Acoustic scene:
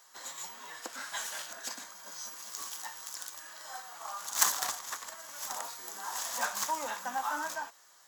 restaurant